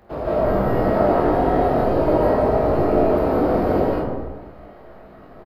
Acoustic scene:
crowded indoor